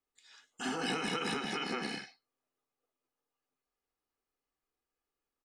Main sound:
throat clearing